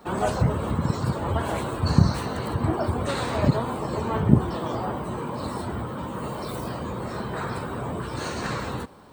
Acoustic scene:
park